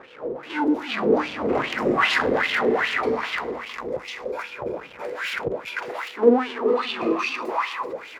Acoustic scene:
elevator